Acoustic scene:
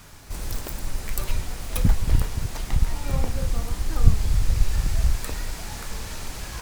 park